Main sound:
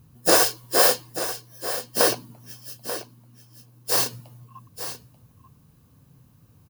sniff